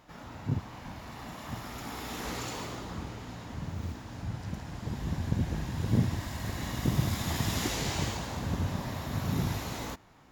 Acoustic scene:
street